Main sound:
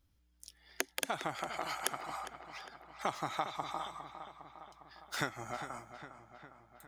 laughter